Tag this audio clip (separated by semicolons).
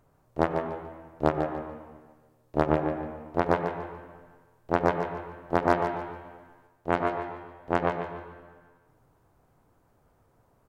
horn; brass; trombone; staccato